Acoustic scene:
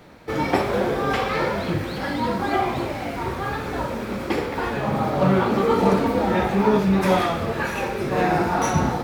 crowded indoor